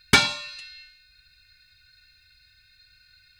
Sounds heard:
tools